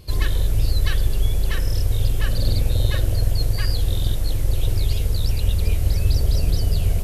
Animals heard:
Erckel's Francolin, Eurasian Skylark, Hawaii Amakihi, Red-billed Leiothrix